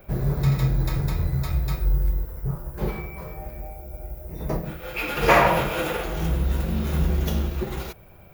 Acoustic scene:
elevator